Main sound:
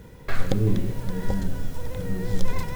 mosquito